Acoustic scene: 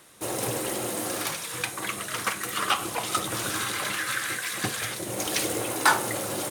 kitchen